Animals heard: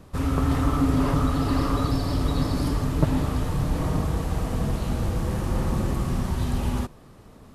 Common Yellowthroat